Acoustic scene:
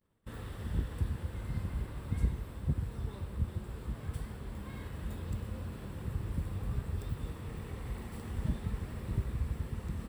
residential area